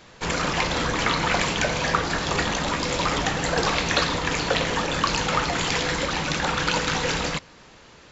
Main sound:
pump